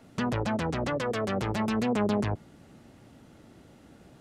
vintage synth 01-03-01 110 bpm
some loop with a vintage synth
synth, loop, vintage